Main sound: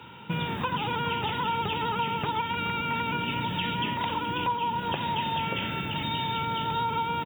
mosquito